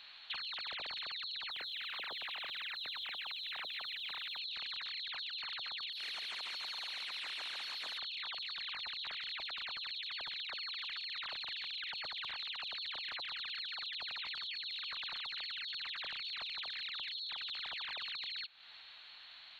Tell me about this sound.
fast whistlers
testing new generator. this one seems to imitate geomagmetic whistlers.
experimental, drone